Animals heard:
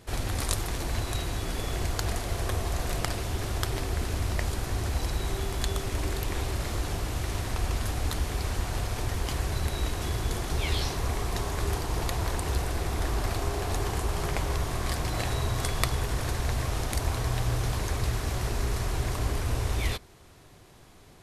Black-capped Chickadee, Gray Catbird